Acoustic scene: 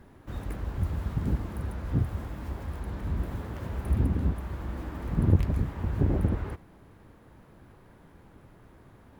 residential area